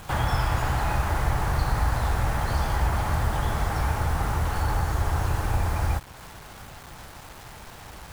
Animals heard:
unidentified bird